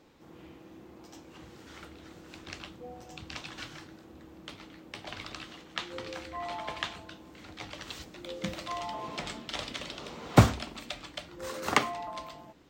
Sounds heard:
keyboard typing, phone ringing, wardrobe drawer open close